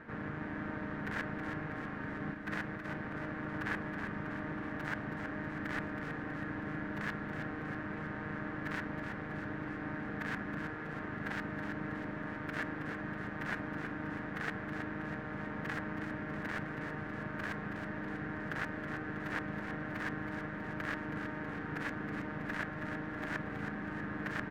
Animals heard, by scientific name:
Ephippiger diurnus